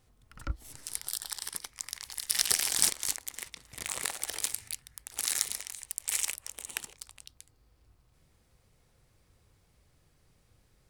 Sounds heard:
crumpling and crinkling